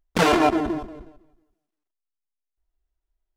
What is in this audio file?
target complete
Fading-out square wave pewing. Created using SFXR